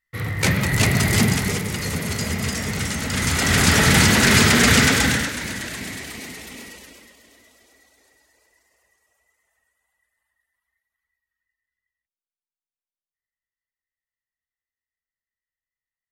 Borg Rise
This could be used for a spacecraft, cyborg movement, etc.